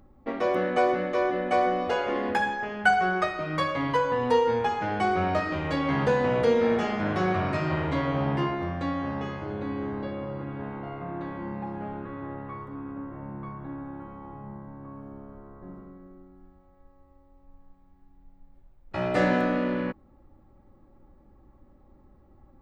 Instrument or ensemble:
solo piano